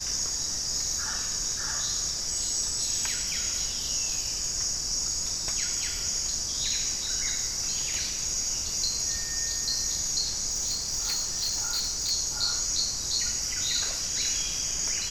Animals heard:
Buff-breasted Wren